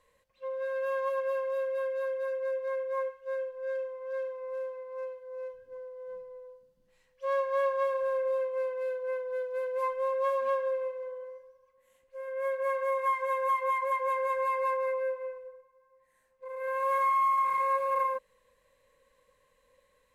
Flute Play C - 07
Recording of a Flute improvising with the note C
Acoustic, Flute, Instruments